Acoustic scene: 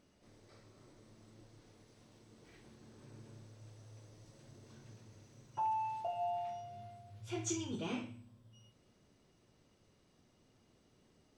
elevator